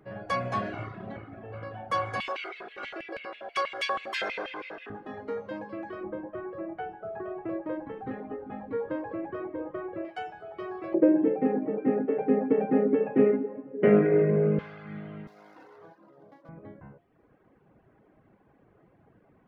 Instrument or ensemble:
solo piano